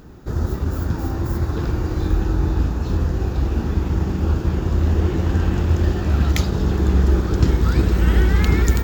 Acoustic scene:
residential area